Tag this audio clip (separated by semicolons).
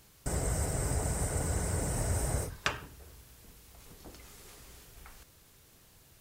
clicking; stove; fire; burner; gas